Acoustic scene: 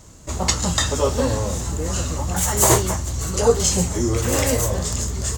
restaurant